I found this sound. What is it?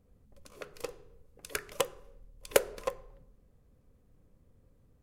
Bathroom soap dispenser.